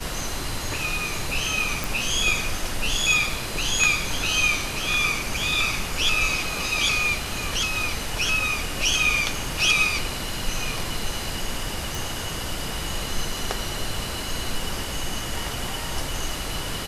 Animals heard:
Brown Jay